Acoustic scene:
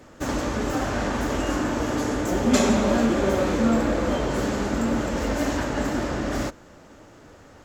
subway station